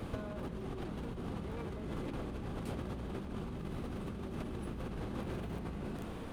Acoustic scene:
subway